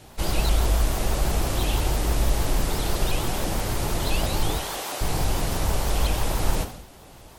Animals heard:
Eastern Wood pewee, Red-eyed Vireo